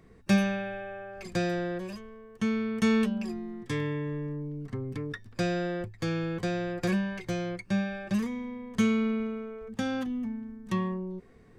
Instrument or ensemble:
acoustic guitar